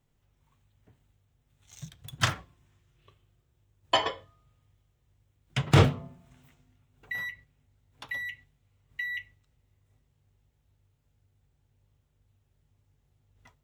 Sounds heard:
cutlery dishes, microwave, running water